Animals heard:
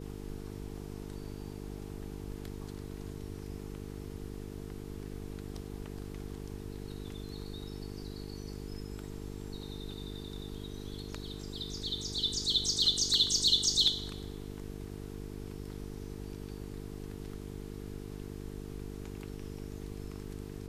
Black-throated Green Warbler, Brown Creeper, Ovenbird, Winter Wren